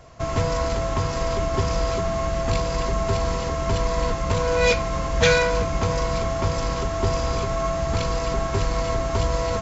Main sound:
slide rail